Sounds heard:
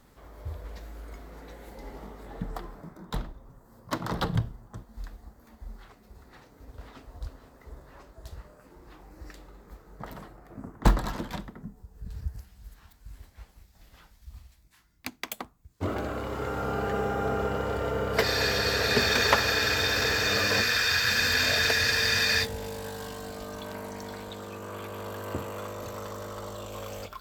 coffee machine, footsteps, running water, window open close